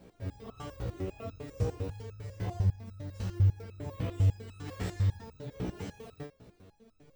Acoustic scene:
cafe